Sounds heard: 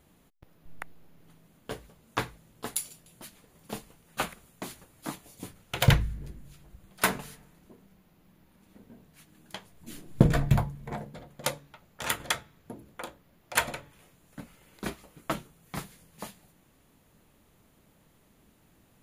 door open close, footsteps, keychain